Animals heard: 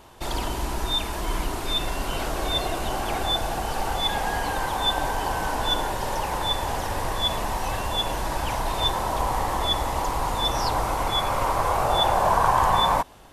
Pygmy Batis